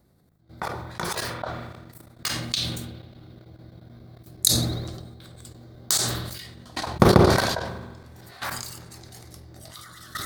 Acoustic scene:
restroom